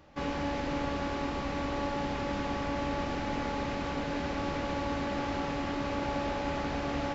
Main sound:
fan